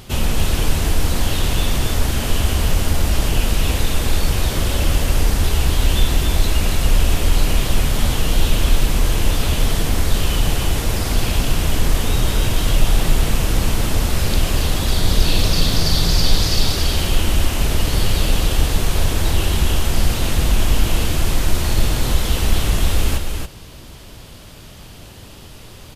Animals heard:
Ovenbird, Red-eyed Vireo